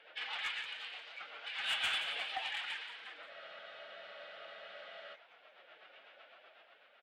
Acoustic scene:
restroom